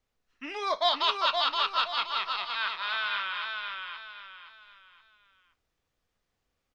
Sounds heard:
laughter, human voice